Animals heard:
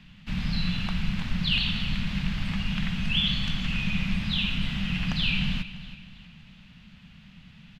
Blue-headed Vireo